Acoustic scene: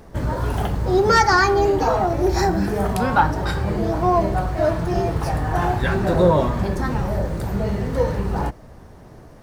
restaurant